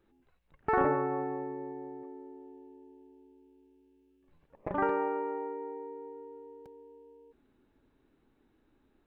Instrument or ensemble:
electric guitar